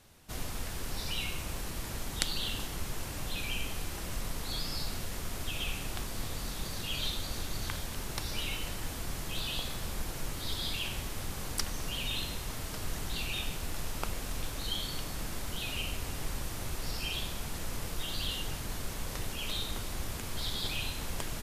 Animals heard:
Ovenbird, Red-eyed Vireo